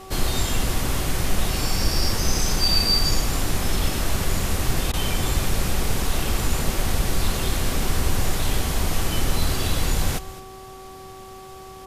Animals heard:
Black-throated Green Warbler, Golden-crowned Kinglet, Hermit Thrush, Red-eyed Vireo